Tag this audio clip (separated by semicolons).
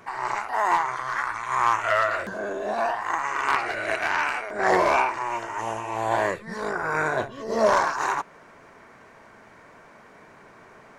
alien; attack; bioshock; crazy; creepy; criminal; fear; horror; left4dead; monster; mutant; mutated; mutation; scary; sci-fi; screaming; terror; thrill; zombie